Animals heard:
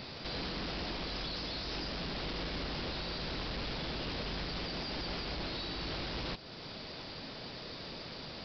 Hermit Thrush, Magnolia Warbler, Yellow-rumped Warbler